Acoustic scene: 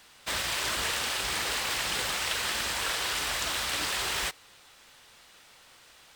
park